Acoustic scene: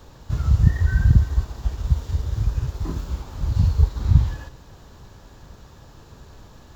park